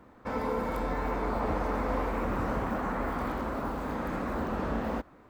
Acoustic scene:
cafe